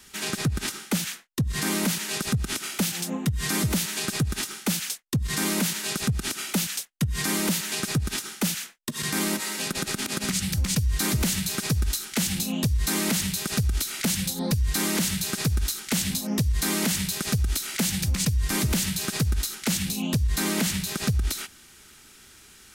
!SO HERE THEY ARE!
There is no theme set for genre's, just 1 minute or so for each loop, for you to do what ya like with :)
Thanks for all the emails from people using my loops. It honestly makes me the happiest guy to know people are using my sound for some cool vids. N1! :D
x=X